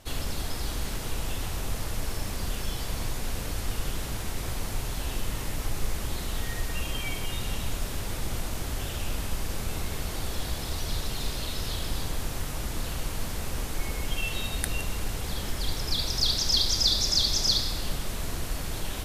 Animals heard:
Blue-headed Vireo, Hermit Thrush, Ovenbird